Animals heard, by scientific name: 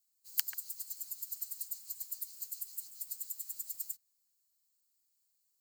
Decticus albifrons